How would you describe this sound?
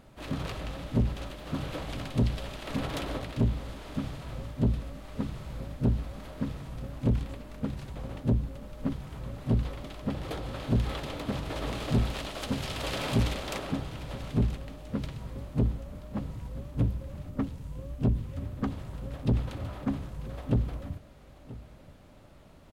Windscreen Wipers in the Rain Loop (3)
Fully Loopable! Rain and wind with wipers on a fast speed recorded inside a car.
For the record, the car is a Hyundai Getz hatchback.
The audio is in stereo.
pitter-patter, ambient, ambience, automobile